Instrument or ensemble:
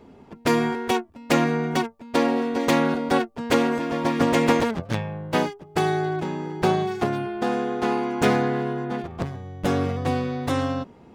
acoustic guitar